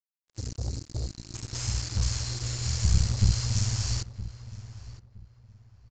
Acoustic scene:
crowded indoor